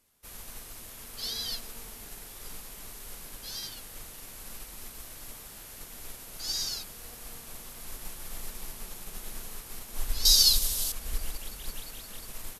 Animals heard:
Hawaii Amakihi